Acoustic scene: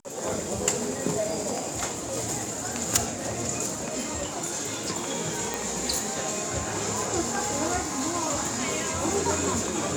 crowded indoor